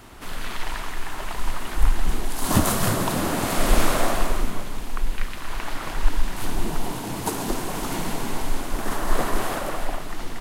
Tropical beach waves on pebbled shore
Waves washing up onto the pebbled shore in St. Croix.
coast, shore, seaside, wave, coastal, waves, sea, water, surf, beach